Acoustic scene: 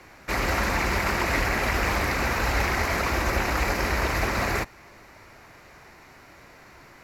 park